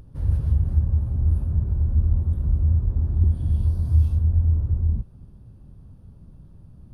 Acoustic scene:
car